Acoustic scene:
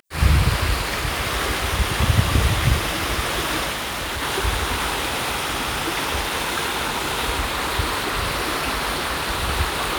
park